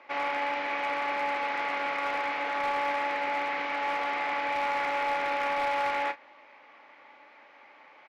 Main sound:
fan